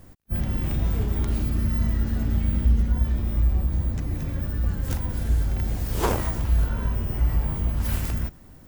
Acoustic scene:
bus